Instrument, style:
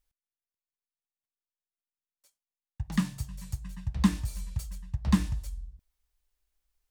drum kit, neworleans